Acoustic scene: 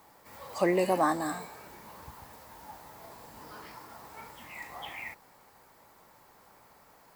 park